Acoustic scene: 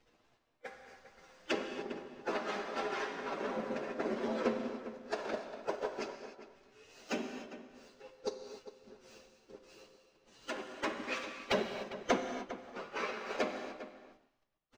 kitchen